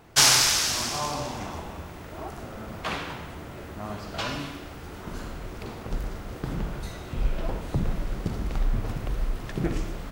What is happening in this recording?
windscreen glass dropped from seven meters hitting the ground